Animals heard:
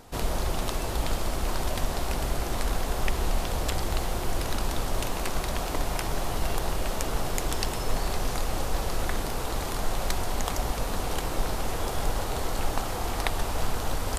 Black-throated Green Warbler